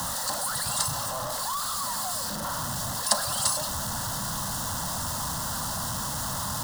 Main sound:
lawn mower